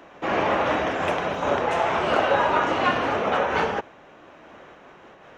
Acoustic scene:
subway station